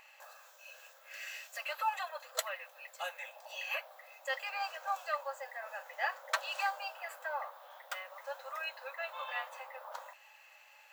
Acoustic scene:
car